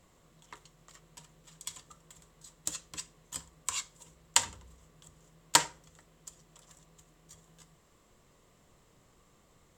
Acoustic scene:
kitchen